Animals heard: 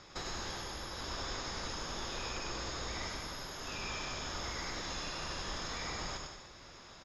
Hauxwell's Thrush